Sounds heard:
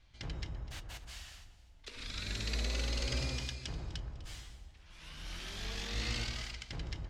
engine, mechanisms